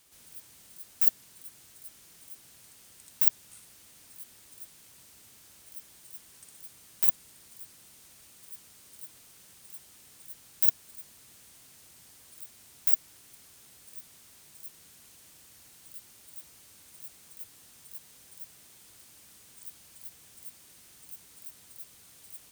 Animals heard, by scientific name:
Poecilimon zimmeri